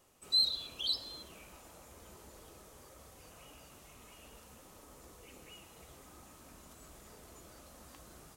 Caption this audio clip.
Birds singing in spring - European robin - Forest - Rotkehlchen
Forest, Bird, Park, Birds, recording, Vogel, Nature, Animal, Natur, outdoor, spring